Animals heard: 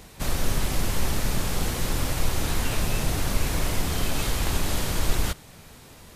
American Robin